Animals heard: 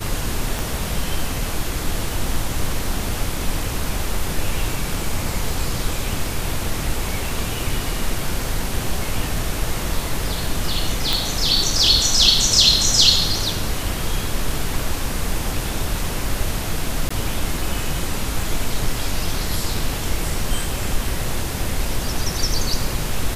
Black-and-white Warbler, Chestnut-sided Warbler, Eastern Wood pewee, Ovenbird, Red-eyed Vireo, Wood Thrush